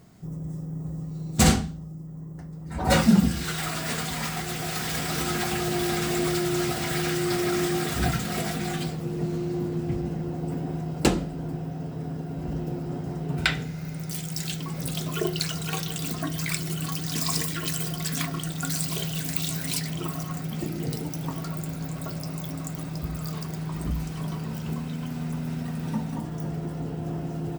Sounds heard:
running water, toilet flushing